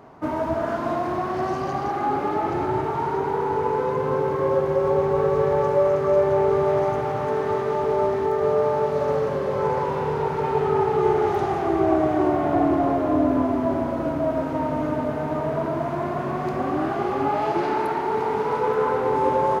Alarm horn attention bombardier aircraft nuclear ww2 raid siren
Recording of civil air-raid defense signal siren during test run. Recorder DR100 mk3.
air, air-raid, airhorn, alarm, civil, defense, disaster, emergency, federal, horn, hurricane, nuclear, raid, signal, siren, test, tornado, tsunami, warning, ww2